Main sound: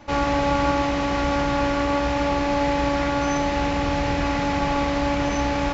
fan